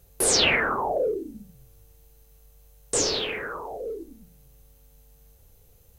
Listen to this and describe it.
nukutusase1 - sleeping gun1
space gun used originally as a sleeping gun in one project. Made with clavia nordlead2